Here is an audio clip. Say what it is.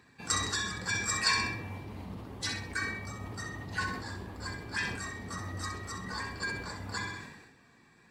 slinky sounds
The sounds were created by dragging a fork against the inner metal workings of an opened computer.
metal, slinky